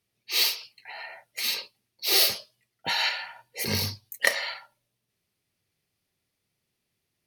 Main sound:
sniff